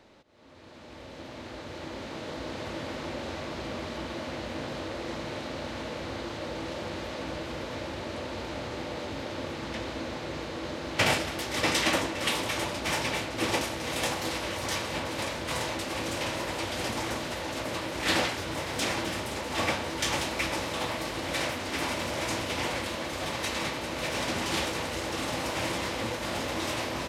FACTORY Industrial Shredder
Here is an industrial shredder which is shredding shoe sole for recycling purposes.